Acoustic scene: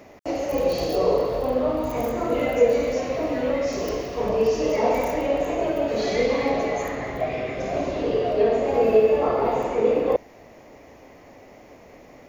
subway station